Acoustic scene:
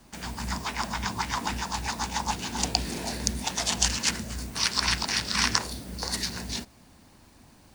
restroom